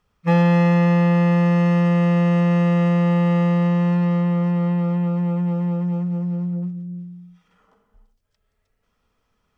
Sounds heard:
wind instrument and woodwind instrument, musical instrument, music